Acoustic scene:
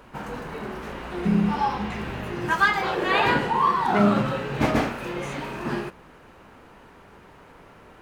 cafe